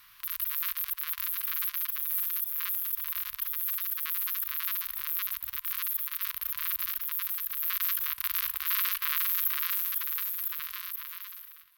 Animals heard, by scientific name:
Pycnogaster jugicola